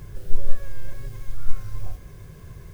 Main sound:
mosquito